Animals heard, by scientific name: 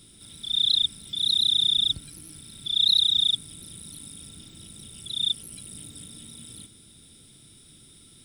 Teleogryllus mitratus